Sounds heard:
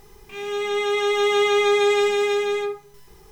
bowed string instrument, musical instrument, music